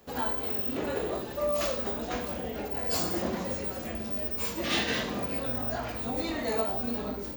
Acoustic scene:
cafe